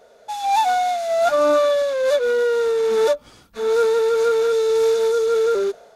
Ney Melody 09
arab, loop, ney, oriental, oud, sample, song, sound, trke